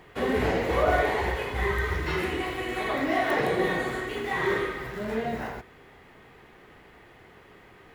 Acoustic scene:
crowded indoor